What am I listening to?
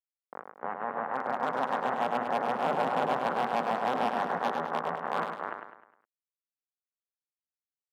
mySound MB Sidney
belgium, cityrings, mobi, sidney